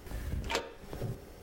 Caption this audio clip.
I recorded this sound back in 2002. Button from turning something on.